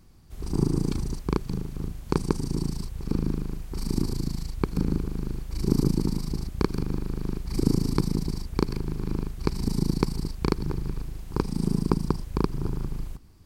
a cat called drake purring